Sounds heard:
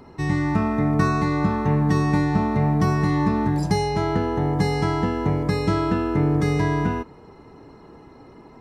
acoustic guitar, guitar, plucked string instrument, musical instrument, music